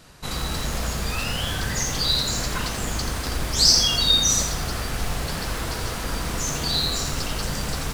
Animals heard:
Clay-colored Thrush, Orange-billed Nightingale-Thrush